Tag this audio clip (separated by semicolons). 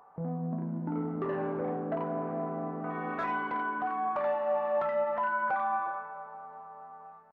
processed; harmonics; guitar; musical-instruments